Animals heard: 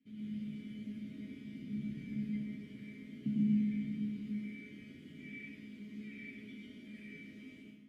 White-bellied Go-away-bird